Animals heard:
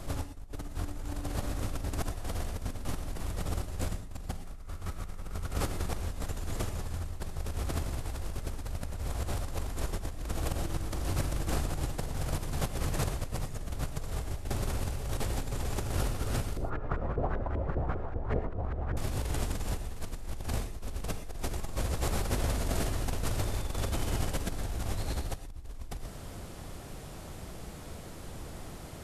American Crow, Black-capped Chickadee, unidentified bird